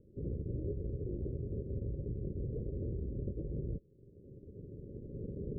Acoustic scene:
park